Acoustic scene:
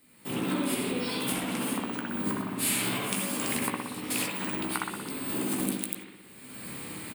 bus